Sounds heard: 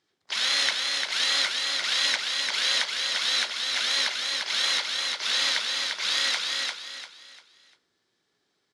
tools